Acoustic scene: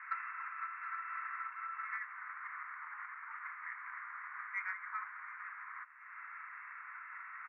subway